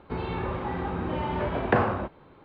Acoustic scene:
restaurant